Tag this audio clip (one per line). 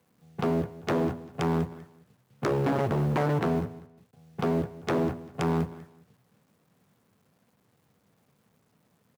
hop
groove
dance
hip
drum-loop
loop
groovy
bass
120bpm
funky
rhythm
drums
percs
beat
bpm
onlybass
120
drum